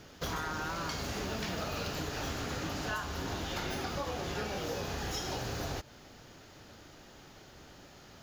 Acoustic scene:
crowded indoor